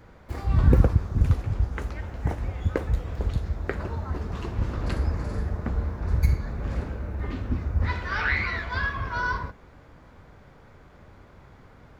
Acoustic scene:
residential area